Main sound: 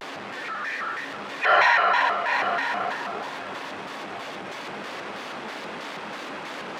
sigh